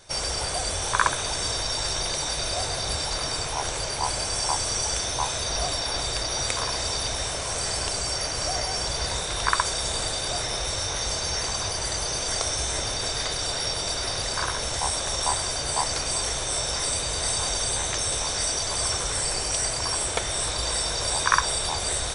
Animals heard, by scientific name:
Phyllomedusa distincta